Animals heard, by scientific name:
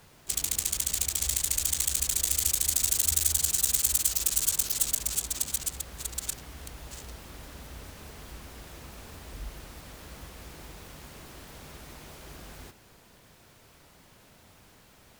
Chorthippus acroleucus